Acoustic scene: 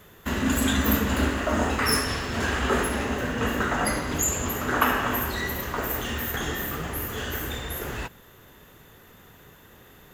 restaurant